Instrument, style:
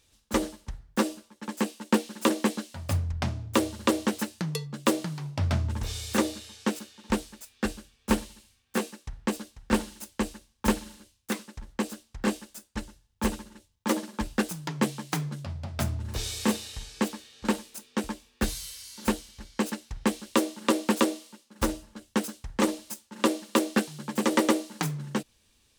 drum kit, neworleans